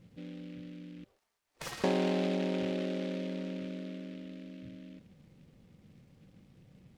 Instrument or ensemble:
electric guitar